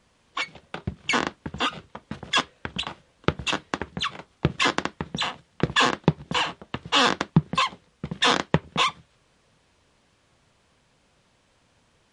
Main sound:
footsteps